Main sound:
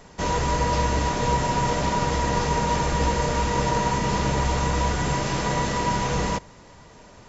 fan